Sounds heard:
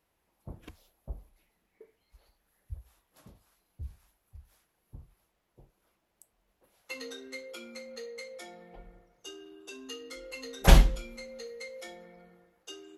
door open close, footsteps, phone ringing